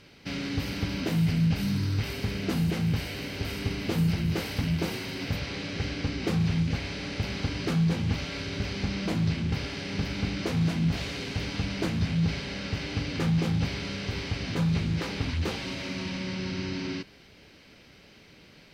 Metal Band Jam 2
2 electric guitarists and one drummer jam metal and hardcore.
Recorded with Sony TCD D10 PRO II & 2 x Sennheiser MD21U.